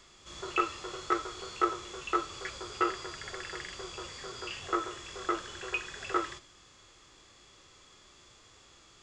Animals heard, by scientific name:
Boana bischoffi, Boana faber, Elachistocleis bicolor, Sphaenorhynchus surdus